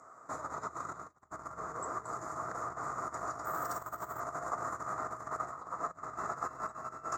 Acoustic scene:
subway